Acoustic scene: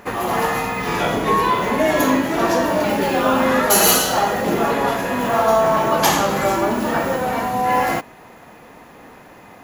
cafe